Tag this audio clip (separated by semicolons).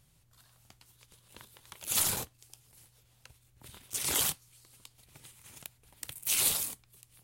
Ripping; Paper; thin; Rip